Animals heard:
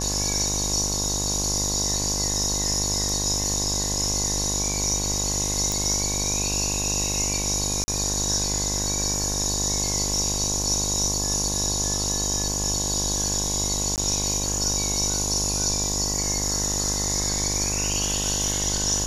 Amazonian Trogon, Black-faced Antthrush, Goeldi's Antbird, Gray-fronted Dove, Hauxwell's Thrush, Plain-winged Antshrike, Spot-winged Antshrike, Striped Woodcreeper, unidentified bird